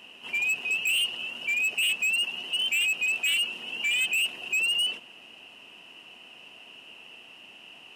A field recording of the mating calls of 'Spring Peepers, a type of chorus frog, just after sunset in a swampy area with running water near the Catskill mountains of New York State.